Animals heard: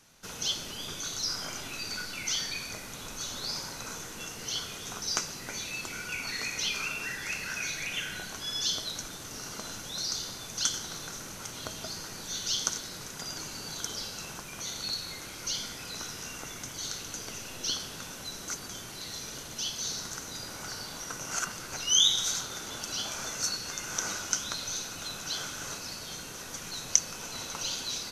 Apapane, Hawaii Creeper, Iiwi, Red-billed Leiothrix, Warbling White-eye